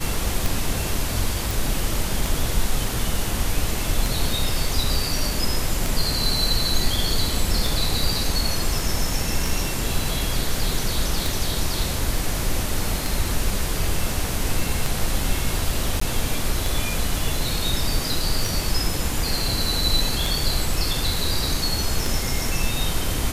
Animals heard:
Hermit Thrush, Ovenbird, Red-breasted Nuthatch, Winter Wren